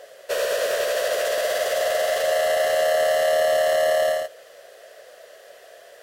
Starting Protocol Effect 02
Starting protocol unknown machine faster version
Thank you for the effort.
computer, effect, game, machine, original, sample, sound, unknown